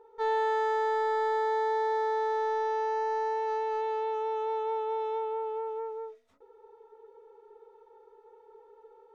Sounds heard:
wind instrument and woodwind instrument, musical instrument, music